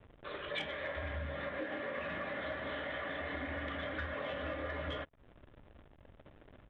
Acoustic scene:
restroom